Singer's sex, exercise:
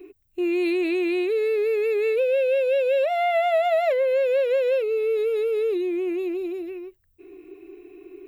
female, arpeggios